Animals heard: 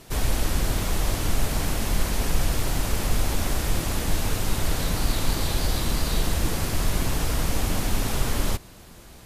Ovenbird